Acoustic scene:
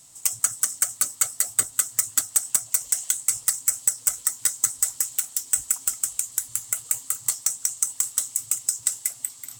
kitchen